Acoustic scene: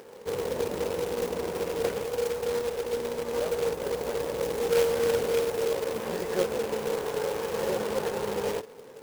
bus